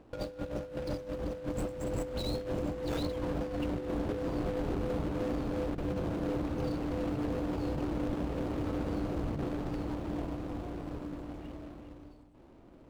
Aluminium pole 1
A recording I made hitting a large metal pole I found in Kielder Forest, Northumberland UK.
Recorded on a Zoom H2N, normalised to -6dBFS with a fade out.
ambient, bird, birds, birds-in-the-background, clang, field-recording, kielder, metal, metallic, nature, pole, sonorous, water